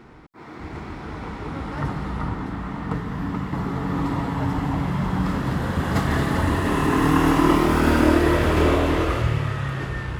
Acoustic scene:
residential area